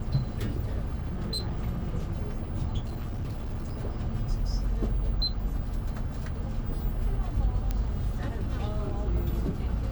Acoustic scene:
bus